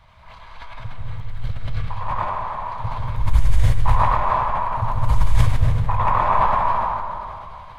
LucieMénétrier 2013 Pitter Patter
I changed the speed of a recording and added Echo and Wahwah to make it sound like hearbeats. (These sounds are extracted from personal recordings)